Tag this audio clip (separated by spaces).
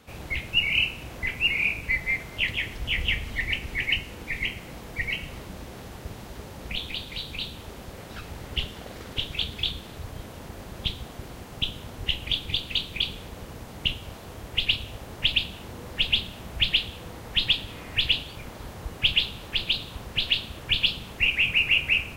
mockingbird recording field